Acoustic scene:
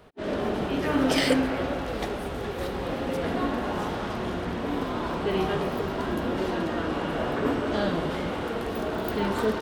crowded indoor